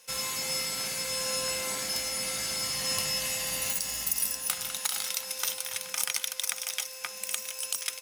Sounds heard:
keychain, vacuum cleaner